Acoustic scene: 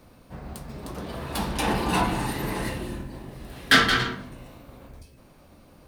elevator